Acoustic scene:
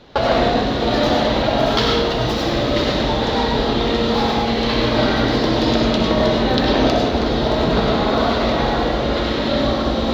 crowded indoor